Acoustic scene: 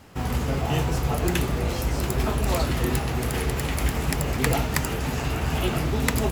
crowded indoor